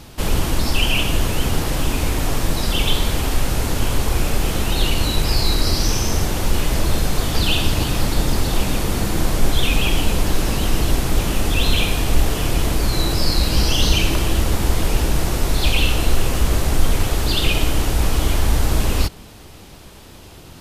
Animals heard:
Black-throated Blue Warbler, Ovenbird, Red-eyed Vireo